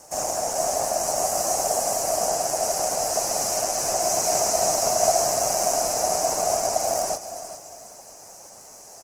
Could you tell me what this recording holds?
porto 22-05-14 waves during a storm, wind .1
Breaking waves in a stormy day with wind, sand beach
rock, sea, tide, atlantic, wind, field-recording, sand, sea-side, waves, binaural, storm, spring, water, surf, wave, beach, ocean